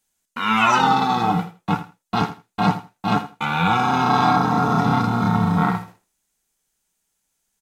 Angry Ram
Roars and grunts of a large mammal.
Stretched out the last roar for comedic effect.